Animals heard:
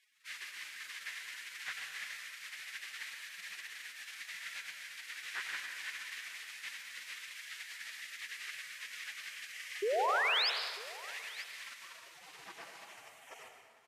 Ovenbird